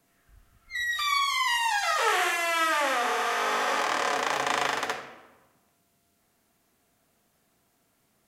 Wooden Door Squeaking Opened Slowly 2
Series of squeaky doors. Some in a big room, some in a smaller room. Some are a bit hissy, sorry.
opening, squeeky, screech, shrill, gate, wooden, slide, cacophonous, squeak, squeek, open, closing, portal, close